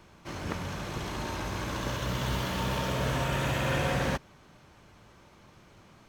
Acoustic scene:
street